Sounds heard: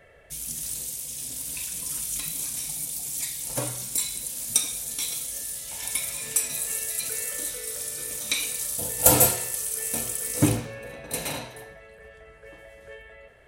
cutlery dishes, phone ringing, running water